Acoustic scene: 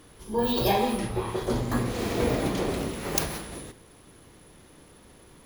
elevator